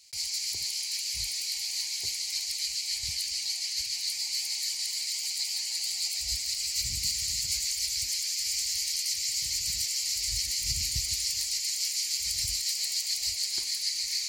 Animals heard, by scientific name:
Cicada orni